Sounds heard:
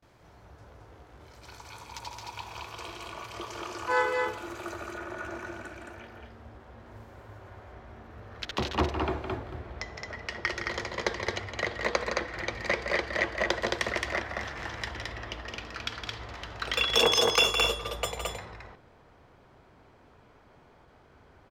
cutlery dishes, running water